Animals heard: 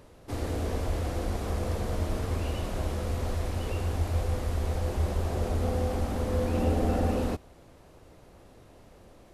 Great Crested Flycatcher